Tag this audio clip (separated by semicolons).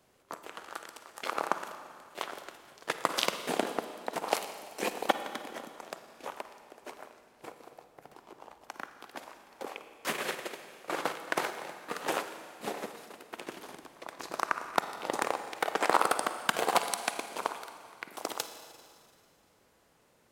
crack; footstep; freeze; glacier; ice; ice-crack; snow; sound-design; sound-effect; walking; winter